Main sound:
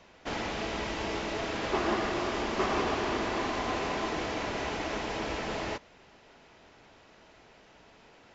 fan